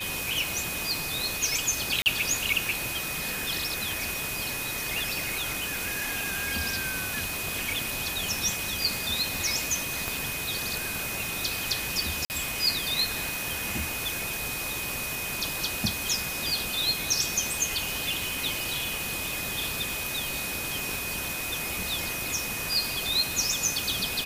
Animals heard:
Amethyst Sunbird